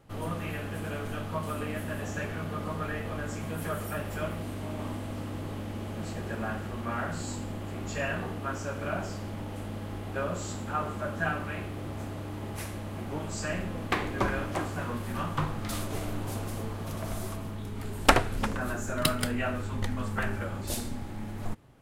aseos sala juegos 1
Interior bathroom of a gameroom. Sounds flush and typical sounds of bets